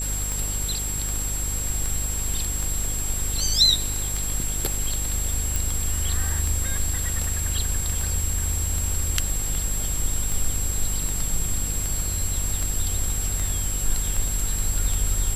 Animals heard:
Erckel's Francolin, Eurasian Skylark, Hawaii Amakihi, House Finch